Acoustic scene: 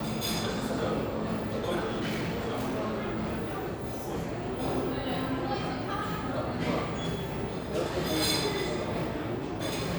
cafe